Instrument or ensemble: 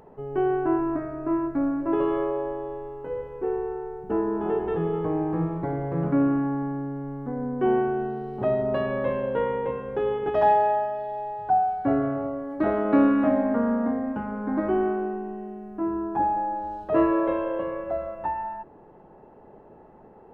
solo piano